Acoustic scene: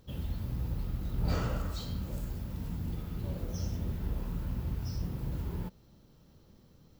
residential area